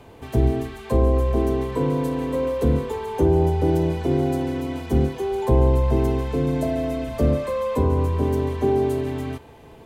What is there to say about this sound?
Background Music
background-music, guitar, music, percussions, shakers